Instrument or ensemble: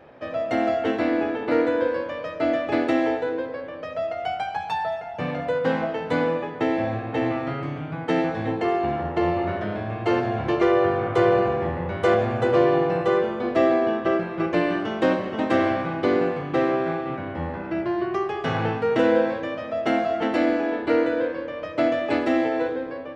solo piano